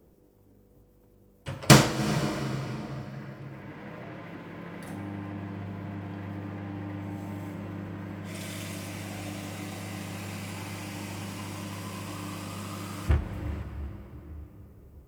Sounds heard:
microwave, running water